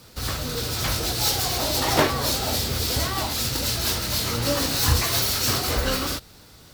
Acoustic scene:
restaurant